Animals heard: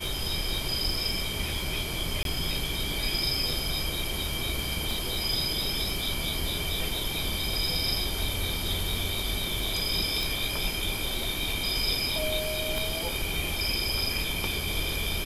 unidentified bird